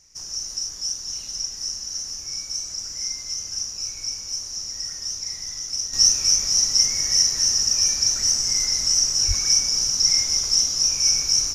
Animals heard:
Black-faced Antthrush, Hauxwell's Thrush, Russet-backed Oropendola